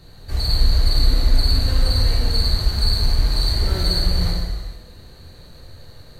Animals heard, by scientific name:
Gryllus pennsylvanicus